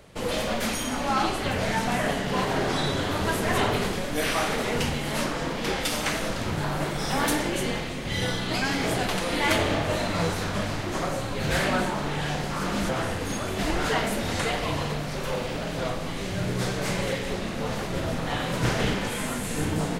Fastfood Restaurant in Vienna, Austria
People in a crouded fastfood restaurant. Indestinguishable voices, loud ambience, no background music. XY recording with Tascam DAT 1998
Loud, Fastfood, Ambiance, Public, Voices, Field-Recording, Restaurant, People, Atmosphere